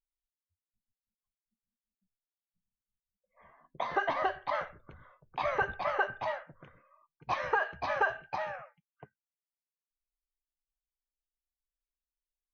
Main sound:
cough